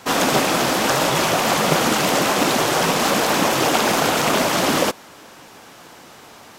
strong river gurgling
Stream running noisily over stones, gurgling in pools. Recorded on Zoom H2 in the south of sweden.
gurgling, waterfall, babbling, flowing, brook, creek, stream, river, running, water, rivulet